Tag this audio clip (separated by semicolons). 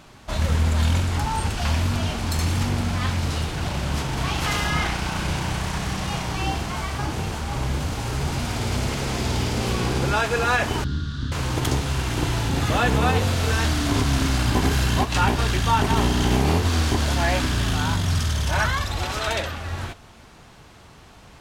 activity; Bangkok; busy; field-recording; market; motorcycles; Thailand